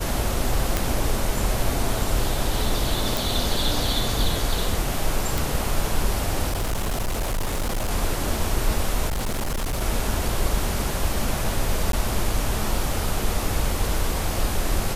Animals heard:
Ovenbird